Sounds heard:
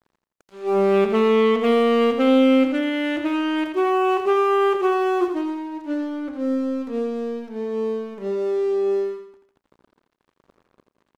wind instrument and woodwind instrument, musical instrument, music